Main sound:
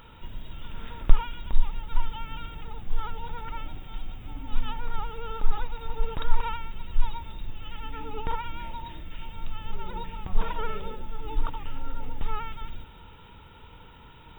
mosquito